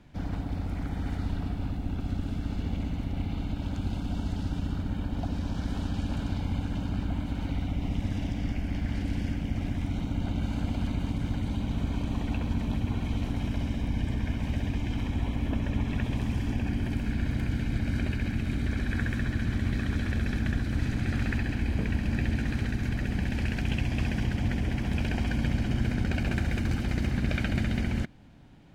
Kalastusvene, ohi / Fishing boat passing, wooden, 1-cylinder Yanmar diesel marine engine, water sounds
Puinen vene lähestyy, ohiajo läheltä, etääntyy, putputus. Vesiääniä. (Meridiesel Yanmar, 1-sylinterinen, 14 hv).
Paikka/Place: Suomi / Finland / Kirkkonummi, Upinniemi
Aika/Date: 19.08.1997
Finnish-Broadcasting-Company, Kalastus, Vesiliikenne, Vene, Veneily, Boat, Field-Recording, Tehosteet, Yleisradio, Fishing, Boating, Finland, Suomi, Yle, Soundfx